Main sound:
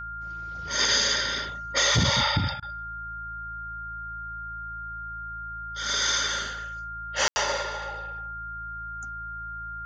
sigh